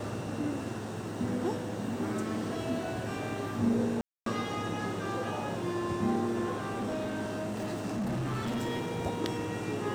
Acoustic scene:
cafe